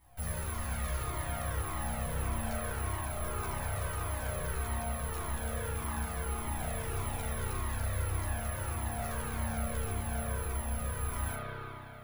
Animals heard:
Ovenbird